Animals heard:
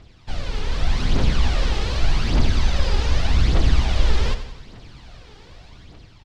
Black-throated Green Warbler